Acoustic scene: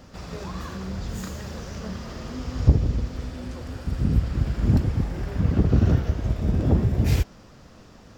residential area